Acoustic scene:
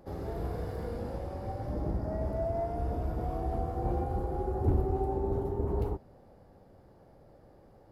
bus